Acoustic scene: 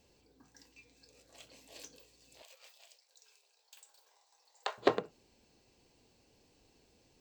kitchen